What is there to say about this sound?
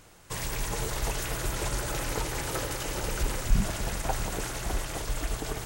Egg drop soup being prepared. Egg is cracked, followed by cooking and sizzling sound.
egg-drop, cooking, egg